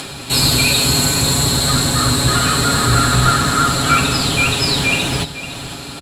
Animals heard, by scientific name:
Neocicada hieroglyphica